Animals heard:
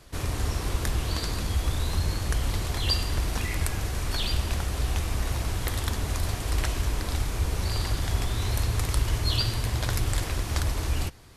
Eastern Wood-Pewee, unidentified bird